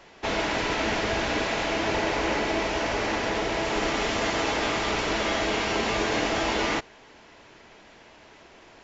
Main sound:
fan